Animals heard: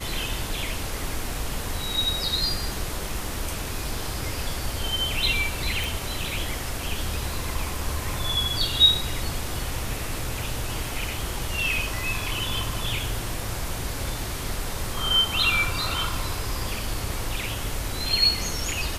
Common Raven, Hermit Thrush, Western Tanager